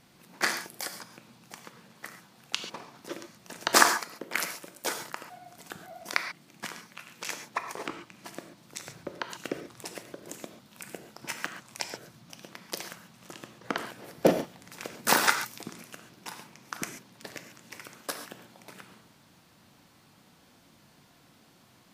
Walking on a gravel road. Enjoy!
walk, steps, walking, footsteps, stones, footstep, running, grind, pebbles, crunch, foot, gravel, step